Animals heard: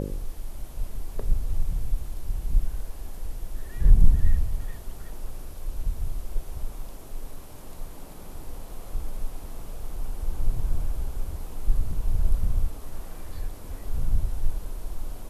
Erckel's Francolin, Hawaii Amakihi